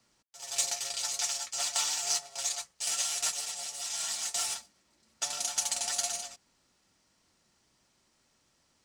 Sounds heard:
insect, wild animals, animal